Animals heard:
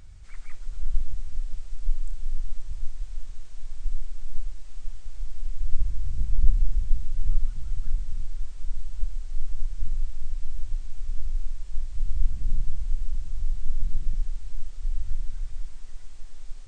Band-rumped Storm-Petrel